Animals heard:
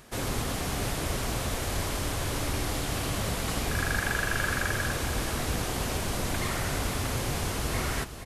Red-bellied Woodpecker, unidentified bird